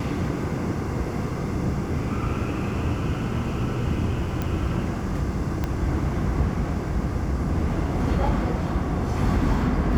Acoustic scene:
subway